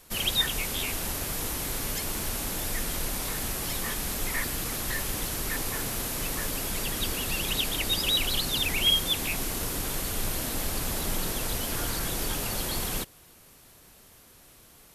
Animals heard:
Erckel's Francolin, Hawaii Amakihi, House Finch